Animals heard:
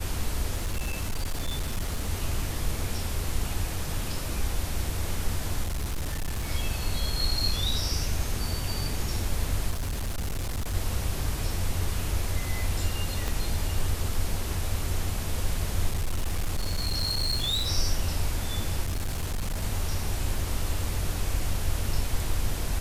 Black-throated Green Warbler, Hermit Thrush